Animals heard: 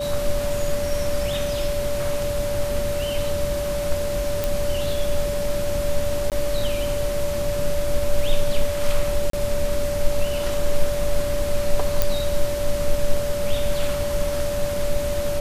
Blue-headed Vireo, Brown Creeper